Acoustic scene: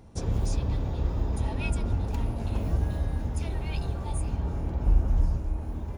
car